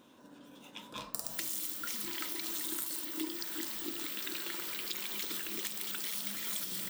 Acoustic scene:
restroom